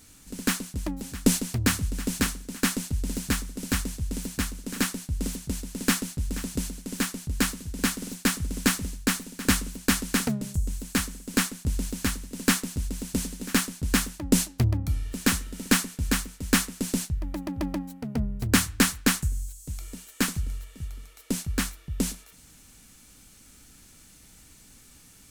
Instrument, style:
drum kit, latin